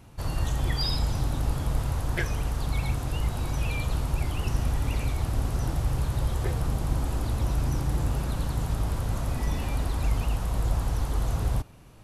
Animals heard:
American Goldfinch, American Robin, Eastern Kingbird, Gray Catbird